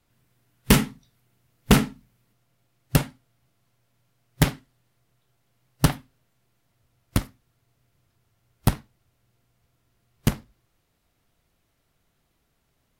Boxing - Sounds of Block
Sound of block in boxing in several different dynamics.
Thanks a lot and have fun!
Block, Boxing, effect, fight, fighting, fist, fists, gloves, h1, man, mono, punch, SFX, sound, soundeffect, sport, woman, zoom